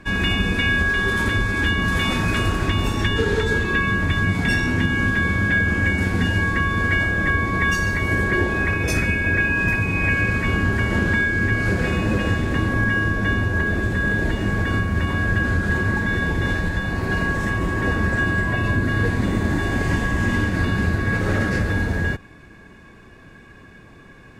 3 17 07 el paso train
this is the clanging of bells as a train passed by in el paso, texas.
bell, clang, train